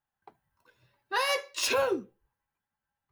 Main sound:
sneeze